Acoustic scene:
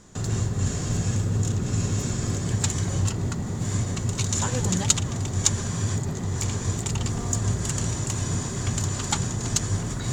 car